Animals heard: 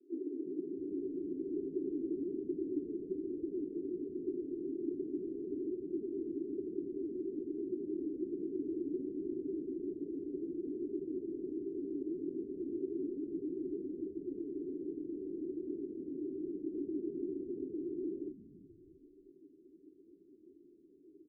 Tufted Titmouse